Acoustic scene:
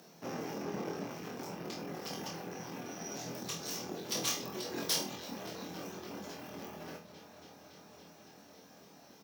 bus